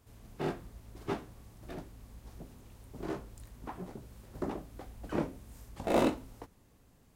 talking up a flight of wooden stairs, towards the recorder